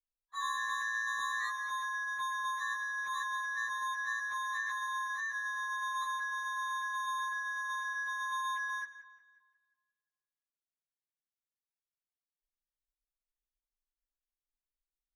Techno melody
melody, techno